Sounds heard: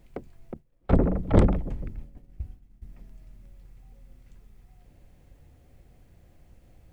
thump and thud